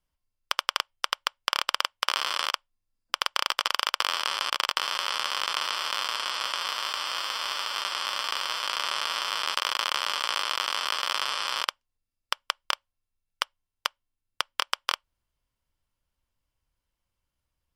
Geiger Counter Hotspot (Sweeping)
Sweeping to locate and identify an irradiated hotspot area.
This is a recording of an EBERLINE E-120 Geiger counter, which makes the "classic" Geiger click sound. Recorded with a RØDE NT-1 at about 4 CM (1.6") from the speaker.
Click here to check out the full Geiger sound pack.
FULL GEIGER
DIAL
MIC TO SPEAKER
click, clicks, counter, geiger, geiger-counter, hotspot, radiation, sweeping